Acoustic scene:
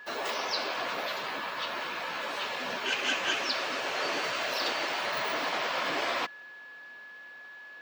park